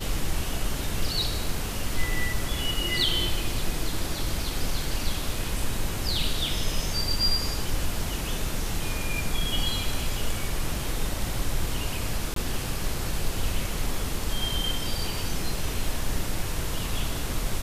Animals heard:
Black-throated Green Warbler, Blue-headed Vireo, Hermit Thrush, Ovenbird, Red-eyed Vireo